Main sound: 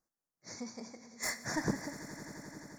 laughter